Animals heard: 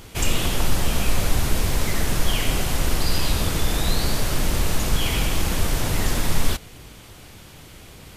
Eastern Wood pewee, Ovenbird, Scarlet Tanager